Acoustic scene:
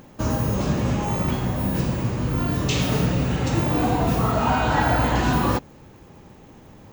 cafe